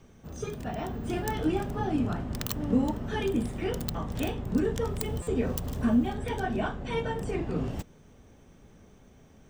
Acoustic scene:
bus